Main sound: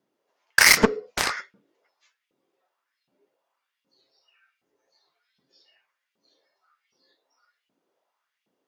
cough